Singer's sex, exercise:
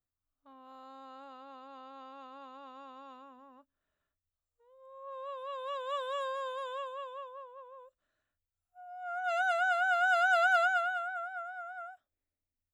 female, long tones